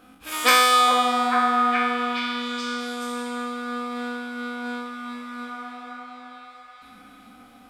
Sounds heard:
harmonica, musical instrument, music